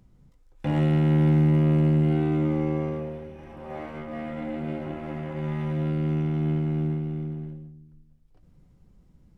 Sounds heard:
bowed string instrument, musical instrument, music